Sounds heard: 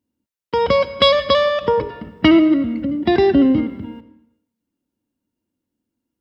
guitar, plucked string instrument, musical instrument, music